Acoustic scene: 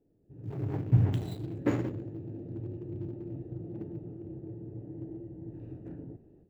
elevator